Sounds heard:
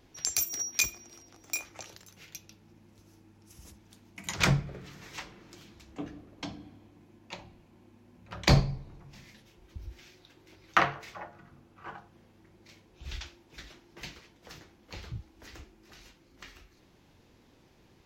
door open close, footsteps, keychain